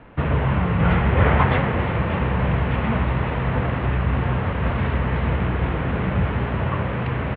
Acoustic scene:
residential area